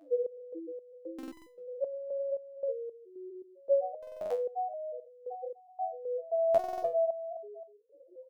a happy little 8 bar loop
120bpm, gaming, happy, loop, synth, synthesiser